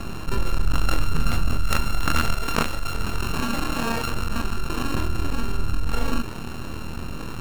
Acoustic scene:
bus